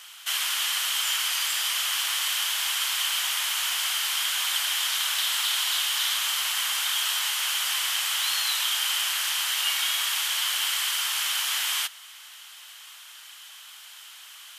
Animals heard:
Eastern Wood pewee, Ovenbird, Wood Thrush